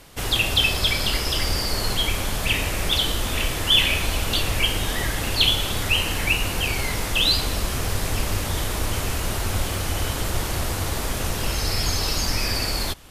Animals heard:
Black-headed Grosbeak, Orange-crowned Warbler